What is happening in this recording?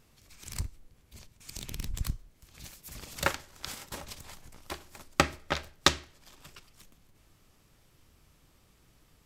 Counting Bills
Counting some bills of money.
Recorded with a Zoom H2. Edited with Audacity.
Plaintext:
HTML:
finances, count, cash, trade, counting, accountant, currecy, asmr, payout, bills, dollars, payment, money, euro, dollar, cashier, bank, paper, pay, eur, finance, billing, transaction